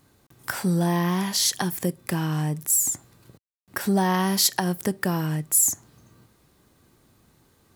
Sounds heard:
female speech and woman speaking, speech, human voice